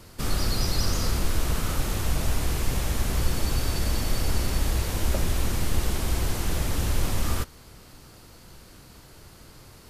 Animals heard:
American Crow, Dark-eyed Junco, Magnolia Warbler